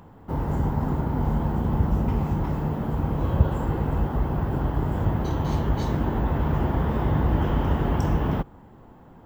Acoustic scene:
residential area